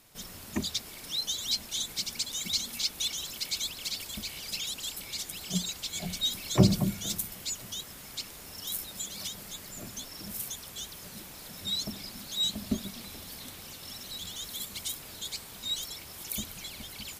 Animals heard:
Red-billed Firefinch